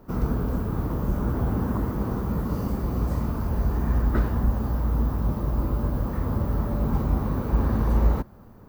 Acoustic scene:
residential area